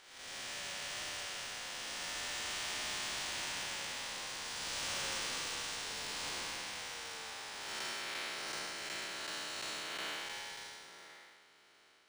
Welding and Hammering
Welding of metal along with the hammering of the metal being welded.